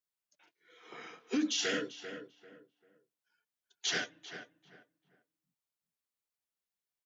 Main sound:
sneeze